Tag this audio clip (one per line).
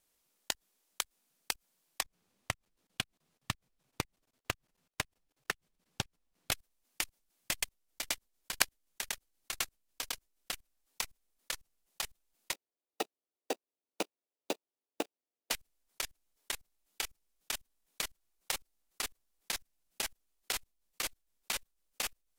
drums
Dub
electro
hihat
open
house
hi-hat
closed
drum
hihats
4x4-Records
Dubstep
minimal
hi
hats
hat
hi-hats